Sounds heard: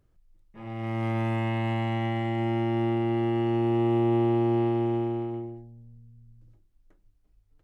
bowed string instrument, musical instrument, music